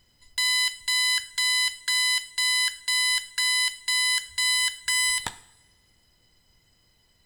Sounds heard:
alarm